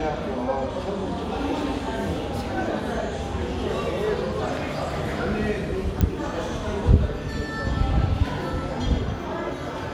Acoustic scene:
crowded indoor